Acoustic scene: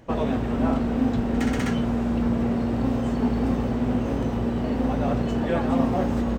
subway